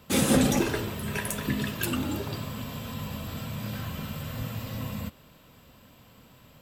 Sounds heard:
running water